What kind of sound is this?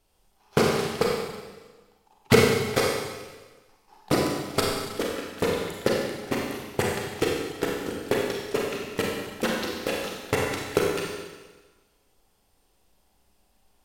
Sound of plunger squelching water.